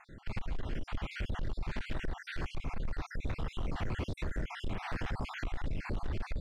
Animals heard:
Golden-crowned Kinglet